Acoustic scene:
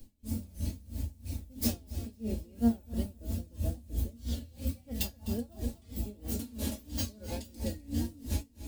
restaurant